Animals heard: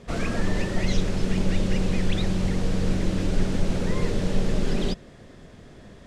Chinese Hwamei, Hawaii Amakihi